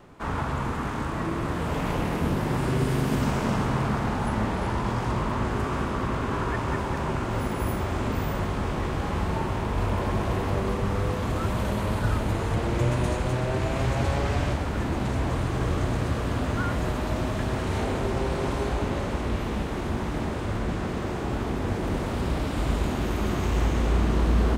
Plaza Espana Binaural
Recording using a Soundfield SPS200 and Zaxcom Nomad, processed to binaural with Harpex-B
ambience, ambient, binaural, cars, city, field-recording, Madrid, noise, people, plaza-espana, soundfield, soundscape, street, town, traffic